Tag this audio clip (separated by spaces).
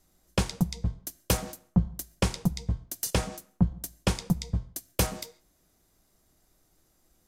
de bateria loop